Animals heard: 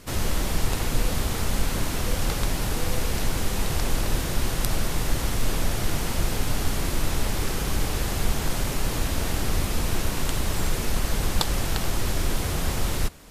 Golden-crowned Kinglet